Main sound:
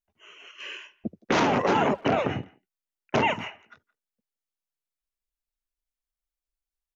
cough